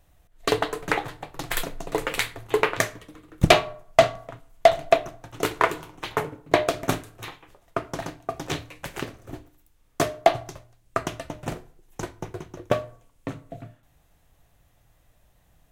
Recorded with Minidisc and stereo in ear mics in my livingroom.